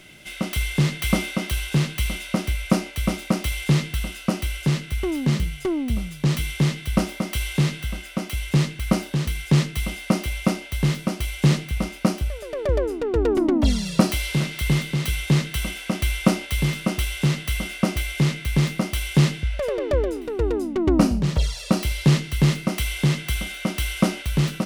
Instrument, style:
drum kit, afrocuban